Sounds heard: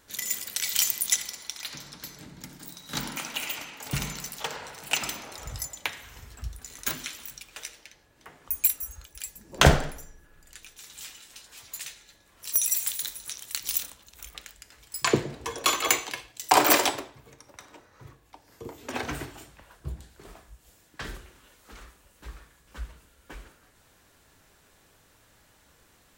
door open close, footsteps, keychain, wardrobe drawer open close